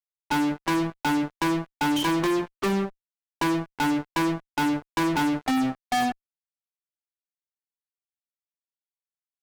looping music for bgm of field level